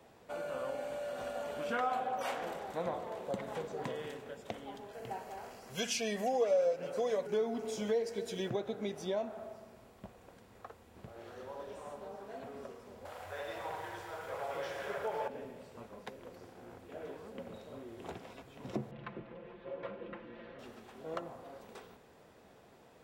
theater crew stage setup voices quebecois and mandarin2
crew, mandarin, quebecois, setup, stage, theater, voices